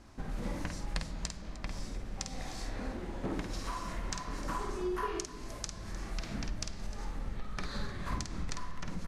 SonicSnap SASP AgataLitang
Field recordings from Santa Anna school (Barcelona) and its surroundings, made by the students of 5th and 6th grade.